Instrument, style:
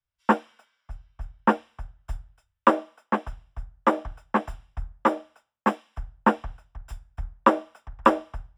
drum kit, rock